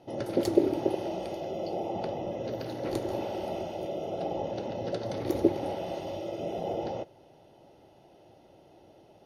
New coffee machine, new sound recording.
Recorded from a filter coffee machine, the kind with a jug/ carafe.